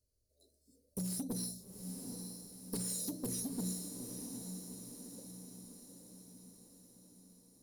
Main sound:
cough